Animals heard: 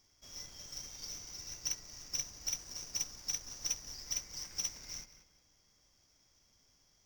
Amazonian Grosbeak, Black-faced Antthrush, Plumbeous Antbird, Plumbeous Pigeon, Solitary Black Cacique